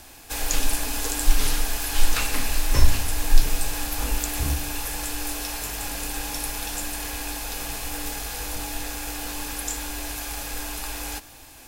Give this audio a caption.
Kitchen Cooking Noises & Ambience
In my kitchen cooking
ambience, cook, cooking, kitchen